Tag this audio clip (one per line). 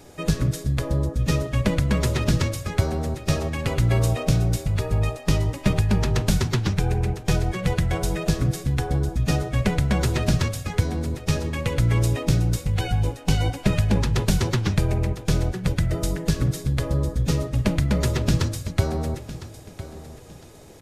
80s
bass
beat
comet
disco
drum
electronic
loop
portasound
pss170
retro
slide
snare
synth
techno
yamaha